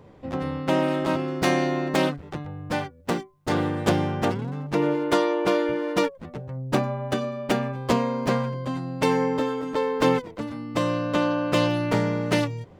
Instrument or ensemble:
acoustic guitar